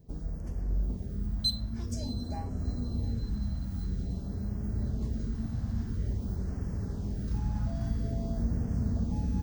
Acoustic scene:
bus